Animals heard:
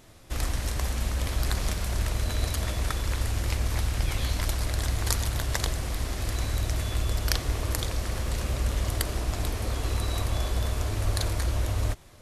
Black-capped Chickadee, Gray Catbird